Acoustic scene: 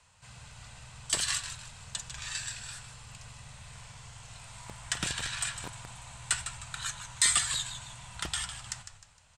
kitchen